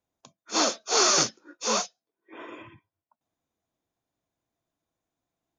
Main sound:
sniff